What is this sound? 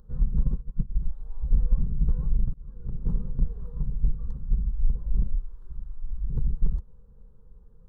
Various ocean sounds recorded in and around Seaside, WA